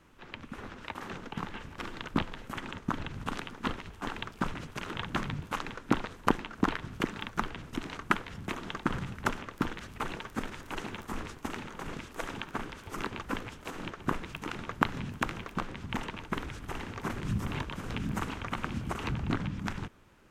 walking footsteps running